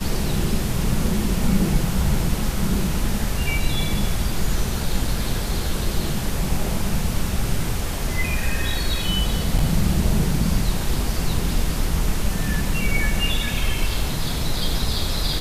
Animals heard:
Common Yellowthroat, Hermit Thrush, Ovenbird, Wood Thrush